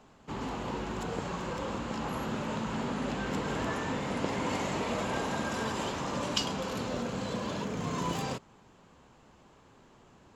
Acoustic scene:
street